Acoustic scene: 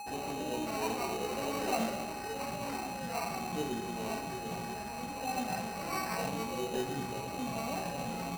cafe